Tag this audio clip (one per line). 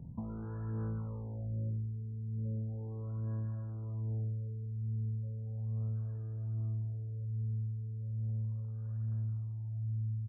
13THFLOORENTERTAINMENT
2INTHECHEST
DUSTBOWLMETALSHOW
GUITAR-LOOPS
HEAVYMETALTELEVISION